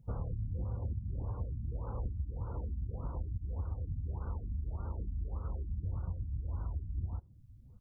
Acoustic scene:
street